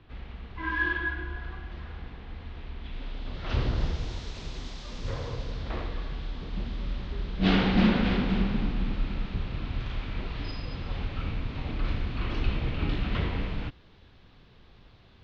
Steam Train, pulling out of Pickering Station, UK (different one to Steam Train 1)
Recorded binaurally, using a home-made set made from Primo EM172 capsules into a Zoom H2.n recorder.
More information here: